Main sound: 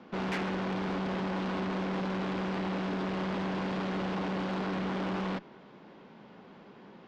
pump